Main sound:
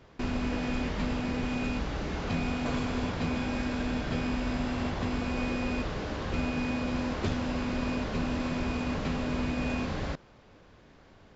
slide rail